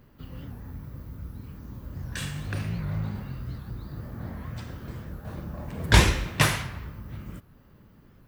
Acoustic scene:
residential area